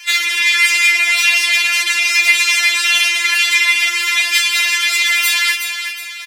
Walla university
Lomonosov Moscow State University